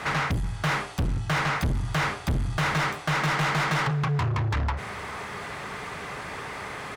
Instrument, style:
drum kit, rock